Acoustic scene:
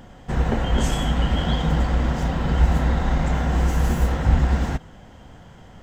residential area